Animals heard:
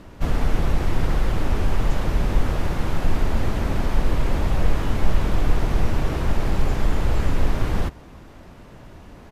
Golden-crowned Kinglet